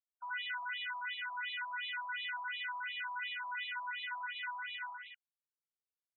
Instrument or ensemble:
viola